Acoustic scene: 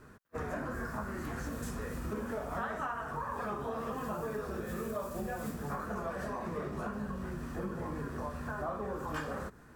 crowded indoor